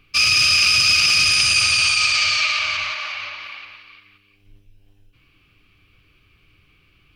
An artificial scream, produced via a feedback loop and an delayed octaver effect on an guitar amplifier.
amp: Laney MXD 30
cry, scream, synthetic